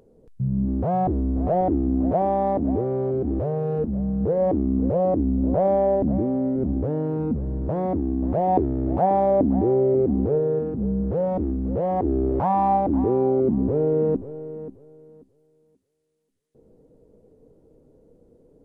digibass loop 140bpm
ambient, bass, bass-loop, bassloop, techno